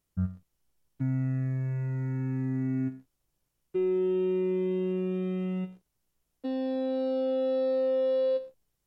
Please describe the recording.
A multisample of the sound name "Organ 2" from vintage electronic keyboard Vermona SK-86. Two notes from each octave were sampled (C and F#) which should be sufficient for successful re-creation of the original sound on your sampler.